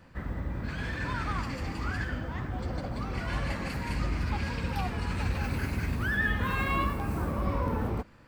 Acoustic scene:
park